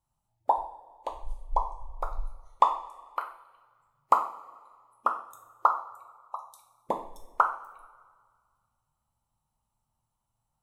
popping sounds
Various popping noises made by mouth.
drip, drop, pop, popping